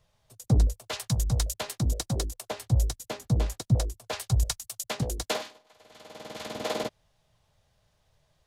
Some bars of basic drums with a fat indistinct bass. Some random effects used to make it more unpredictable.
drumloop, drums, electro, irregular, loop, processed